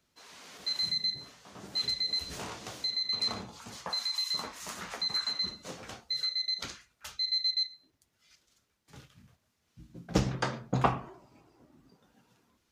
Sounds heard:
footsteps, light switch, phone ringing, window open close